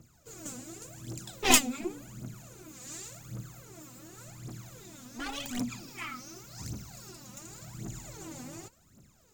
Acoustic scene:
elevator